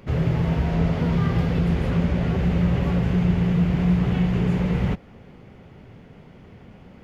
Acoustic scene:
subway